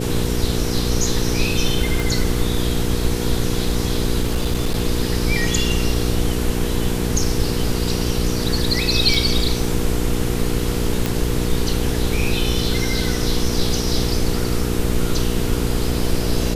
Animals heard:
American Crow, Black-and-white Warbler, Chestnut-sided Warbler, Ovenbird, Red-eyed Vireo, Wood Thrush